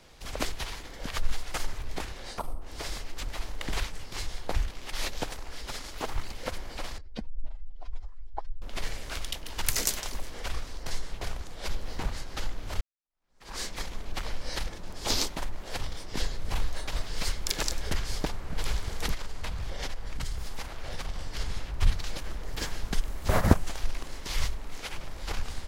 running forest snow
Jogging through a snowy forest at night. First half is on a path, the second half off path and uphill through the trees. Recorded with Zoom H2.
running, footsteps, snow, forest, jogging, field-recording, breath